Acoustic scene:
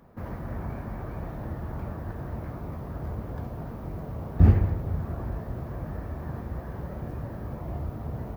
residential area